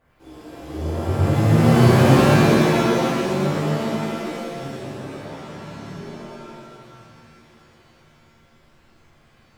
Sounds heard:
accelerating and revving and vroom, engine